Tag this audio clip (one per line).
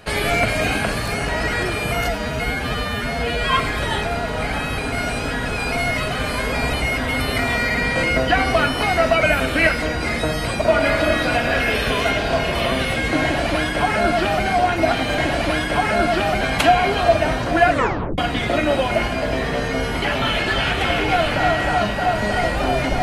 Traffic
London
Public